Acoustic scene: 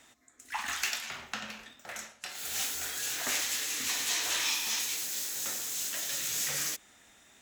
restroom